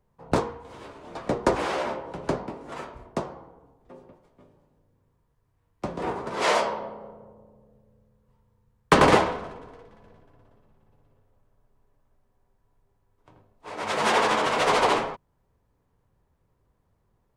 contact mic on metal shelf
contact-mic, industrial, metal, scrape